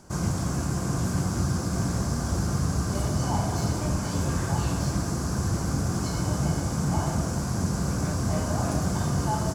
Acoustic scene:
subway